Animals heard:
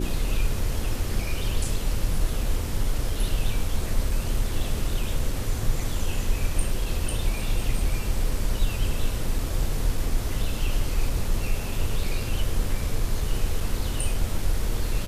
American Robin, Black-and-white Warbler, Red-eyed Vireo, Unknown